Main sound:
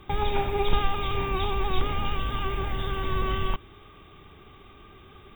mosquito